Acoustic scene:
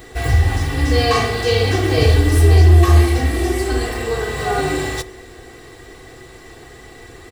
cafe